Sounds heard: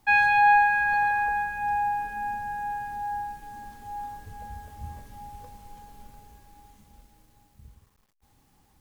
piano, keyboard (musical), musical instrument, music